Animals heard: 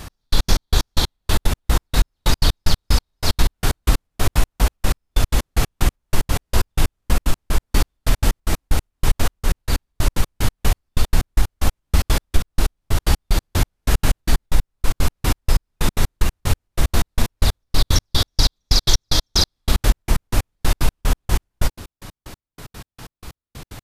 Ovenbird, Red-eyed Vireo